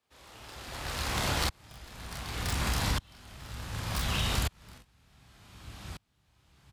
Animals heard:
Red-eyed Vireo